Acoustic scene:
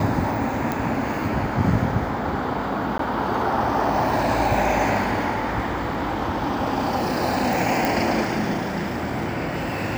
street